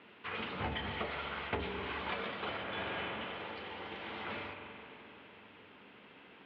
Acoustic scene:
kitchen